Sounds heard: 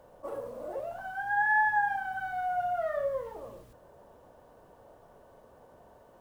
dog, domestic animals and pets, animal